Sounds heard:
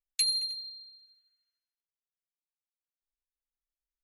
bicycle bell, alarm, bicycle, vehicle, bell